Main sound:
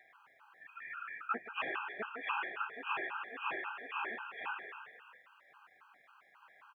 sneeze